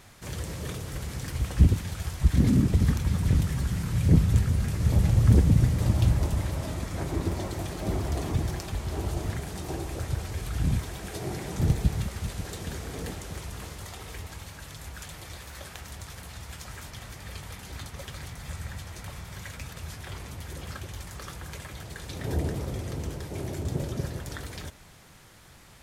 This is an audio track of ambience sound of a rainstorm. This audio contains elements of rain, thunder, a water source of some kind (river) and wind.